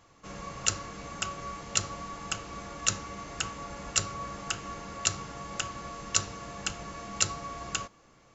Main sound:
valve